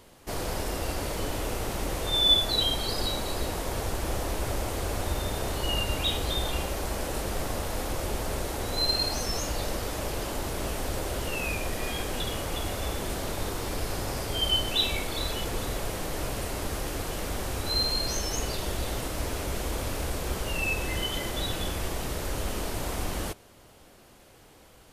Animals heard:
Hermit Thrush